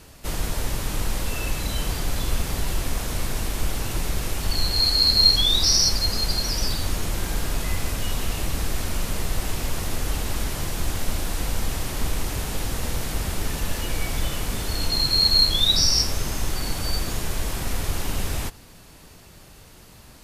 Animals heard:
Black-throated Green Warbler, Hermit Thrush, Yellow-rumped Warbler